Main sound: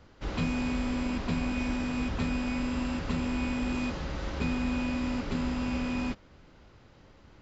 slide rail